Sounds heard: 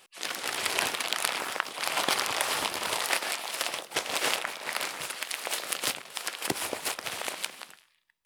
crumpling and crinkling